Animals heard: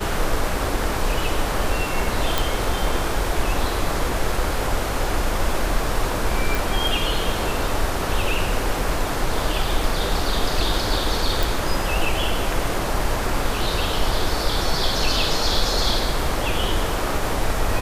Hermit Thrush, Ovenbird, Red-eyed Vireo